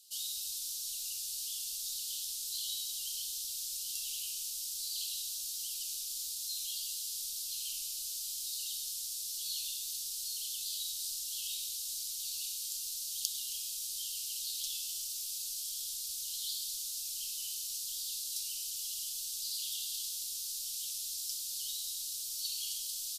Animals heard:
Red-eyed Vireo